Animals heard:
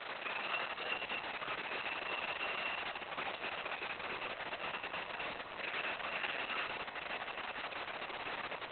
Black-faced Antthrush, Yellow-rumped Cacique